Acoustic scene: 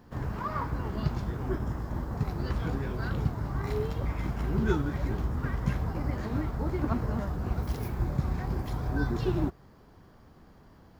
residential area